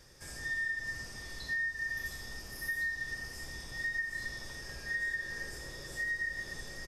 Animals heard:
Little Tinamou